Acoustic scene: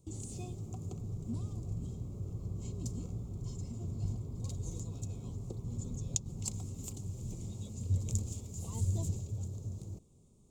car